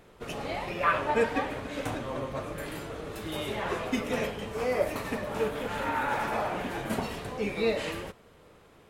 Ambient sound inside cafe dining
Soundscape recording from inside the dining room of a cafe on the table menus, 13:00 to 14:00 h.